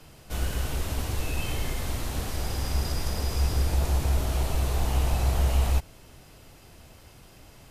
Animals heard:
Blue Jay, Dark-eyed Junco, Wood Thrush